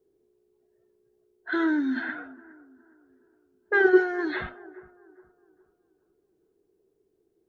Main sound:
sigh